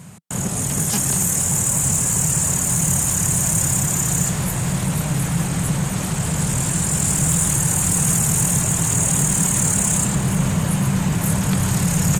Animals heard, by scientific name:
Tettigonia cantans